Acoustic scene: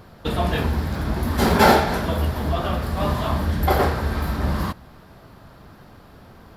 restaurant